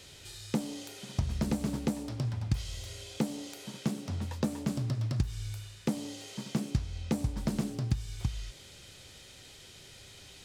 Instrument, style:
drum kit, rock